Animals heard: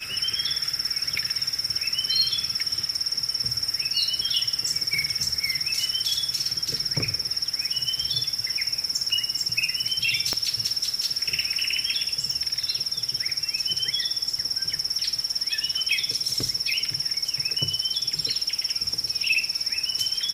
Red-backed Scrub-Robin